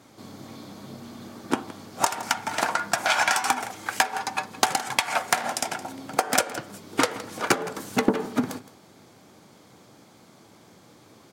Tin storage can opening and closing OWI
Recorded with rifle mic. Tin storage can being opened and being closed.
can, closing, opening, OWI, storage, Tin